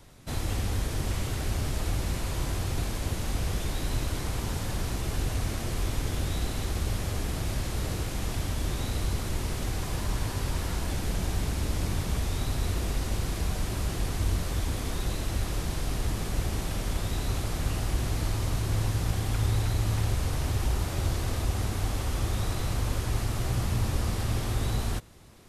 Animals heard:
Common Grackle, Eastern Wood-Pewee